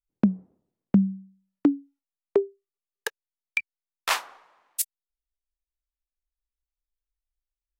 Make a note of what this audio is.
808 drum kit emulation
Analog, Drum, Kit